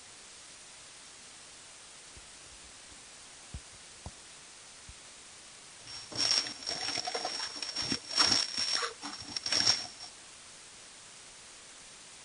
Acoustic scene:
kitchen